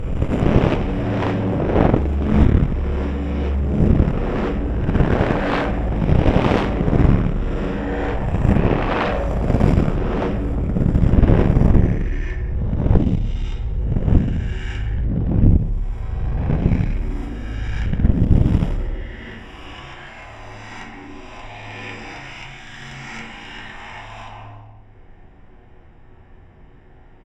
Drum Test-01
Just me noodling on the drumset in my studio. The only effects applied were a touch of buss compression and some eq.